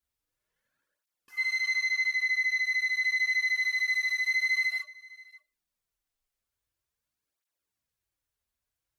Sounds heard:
wind instrument and woodwind instrument, musical instrument, music